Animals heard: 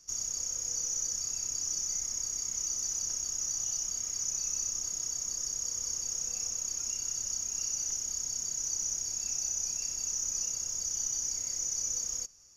Gray-fronted Dove, Great Antshrike, Hauxwell's Thrush, unidentified bird